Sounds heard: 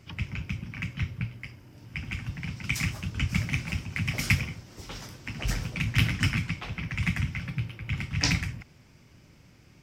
footsteps, keyboard typing